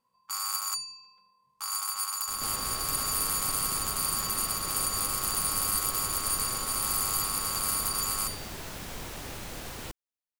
An old doorbell ringing, close perspective. Recorded in an apartment, close to the doorbell, with Zoom H4n Pro.